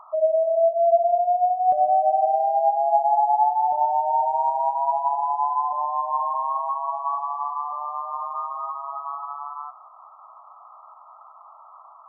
LE LOUVIER Lorine 2015 2016 WhistleAlarm
This sound is a synthetical material, create from audacity. I frist create a whistle of 440hz. Then I added some echo and reverbation, size of the room 50%. And to finish, I added a long fade out.
Typologie:
V .
Morphologie:
1) Masse : son seul complexe.
2) Timbre harmonique: brillant.
3) Grain: lisse.
4) Allure: pas de vibrato.
5) Dynamique: l’attaque est abrupte, le son se termine doucement et graduellement.
6) Profil mélodique: Variation serpentine.
7) Profil de masse: site.